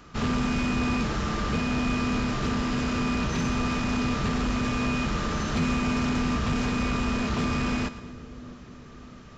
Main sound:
slide rail